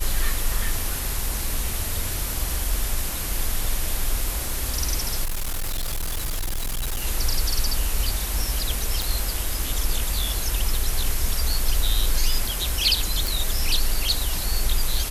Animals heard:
Erckel's Francolin, Eurasian Skylark, House Finch, Warbling White-eye